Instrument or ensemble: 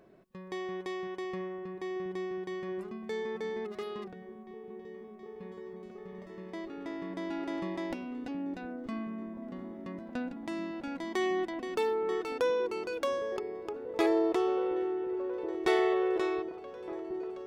acoustic guitar